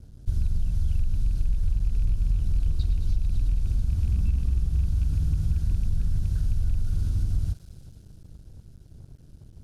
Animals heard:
Erckel's Francolin, Eurasian Skylark, Hawaii Amakihi, Japanese Bush Warbler